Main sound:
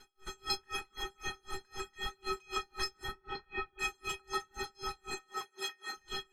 pump